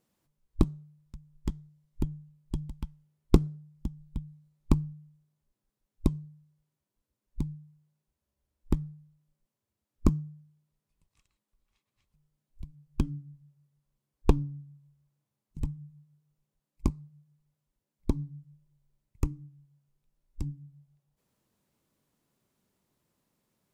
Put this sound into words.
Soda Bottle 001
Mucking about with an empty 500ml plastic soda bottle of well known brand. I have long been intrigued by the breadth of sounds available, and decided to record a little. I AM NOT A DRUMMER, so don't expect any usable loops. While I took hardly any care, the recording seems clean enough and the strikes separate enough to sample. Some EQ and processing will go a long way; better still get inspired and record your own empty bottle!
drum, percussion, soda-bottle